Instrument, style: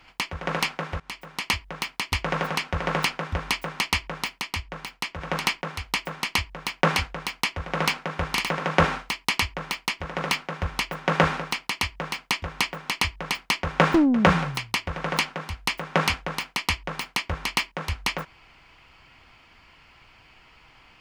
drum kit, neworleans